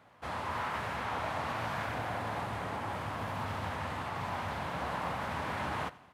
A busy highway on a monday morning, somewhere in The Netherlands.
Standing about 10 metres from the highway.
Traffic going from left to right in the stereo image. You can hear the traffic on the other side of the highway as well, going from right to left.
Recorded with a ZOOM H2N.